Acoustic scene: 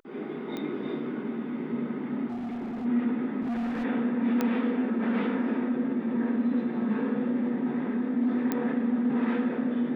subway